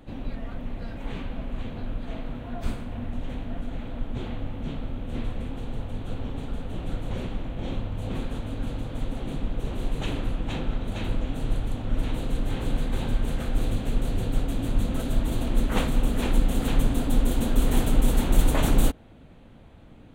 Diesel shunter passing by. Kazansky Railway Station. Moscow, 8 October 2021. Around 7.30 PM
Diesel shunter passing by. Kazansky Railway Station. Moscow, 8 October 2021
train, rail, trains, shunter, rail-road, railroad, binaural